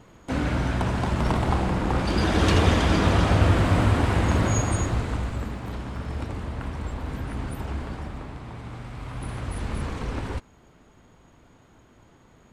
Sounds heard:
bus, motor vehicle (road), vehicle